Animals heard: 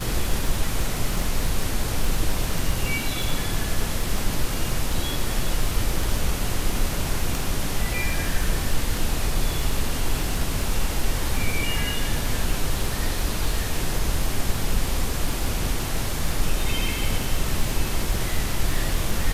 Blue Jay, Wood Thrush